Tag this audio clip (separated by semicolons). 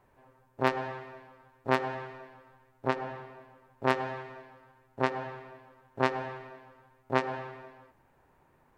trombone; staccato; brass; horn